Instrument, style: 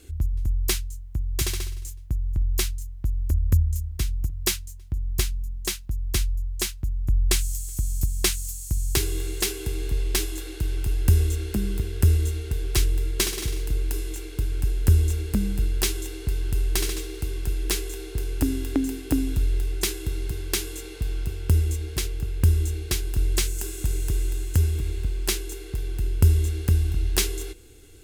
drum kit, latin